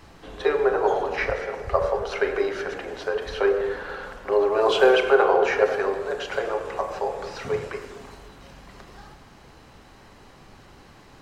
Passing HST
HST operated by Eastcoast passing Doncaster at speed.